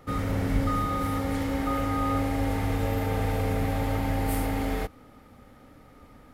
Construction. Continuous engine Small paving roller, low growl, roar. Traffic. Recorded with iPod, Belkin TuneTalk Stereo; no audio compression. Delivery truck passes, 1:20. Engine idle down 1:28. Moderate traffic, cars passing, esp. from 1:38.